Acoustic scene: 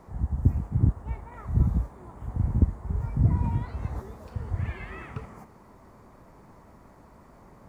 park